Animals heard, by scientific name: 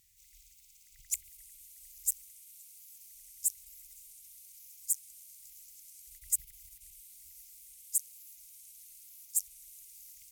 Psorodonotus macedonicus